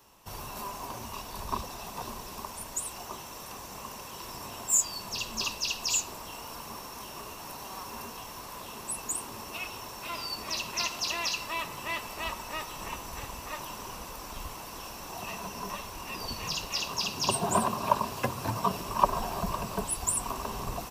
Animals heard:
Cinnamon Bracken-Warbler, White-eyed Slaty-Flycatcher